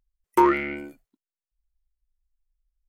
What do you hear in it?
Mouth harp 8 - lower formant staccato up
A mouth harp (often referred to as a "jew's harp") tuned to C#.
Recorded with a RØDE NT-2A.
instrument, jewsharp, foley, tune, harp, mouth, traditional